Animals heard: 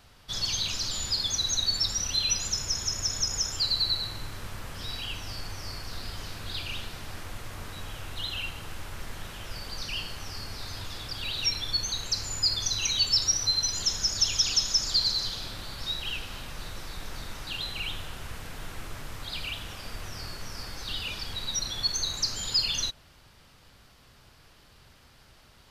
Louisiana Waterthrush, Ovenbird, Red-eyed Vireo, Winter Wren